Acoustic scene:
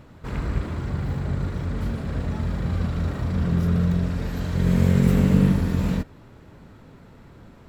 street